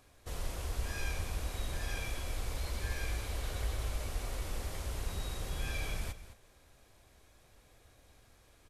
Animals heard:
Blue Jay